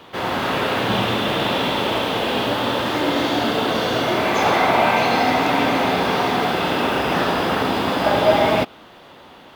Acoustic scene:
subway station